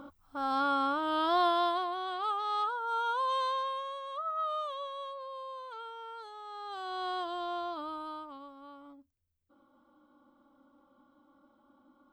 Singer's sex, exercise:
female, scales